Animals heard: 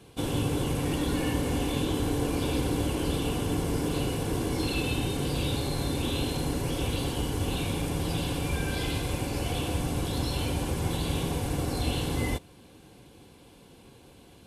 Red-eyed Vireo, Wood Thrush